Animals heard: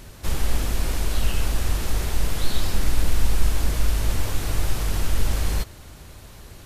Red-eyed Vireo